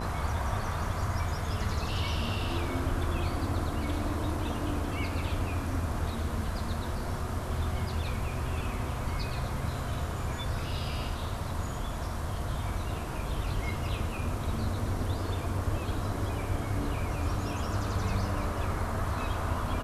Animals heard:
American Robin, Red-winged Blackbird